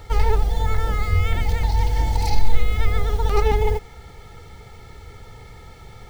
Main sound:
mosquito